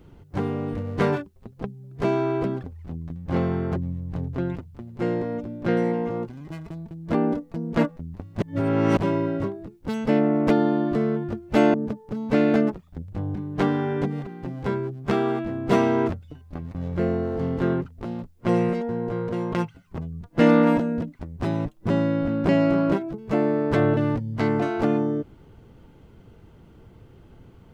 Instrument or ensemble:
acoustic guitar